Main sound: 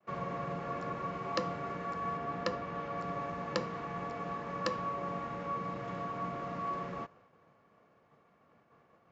valve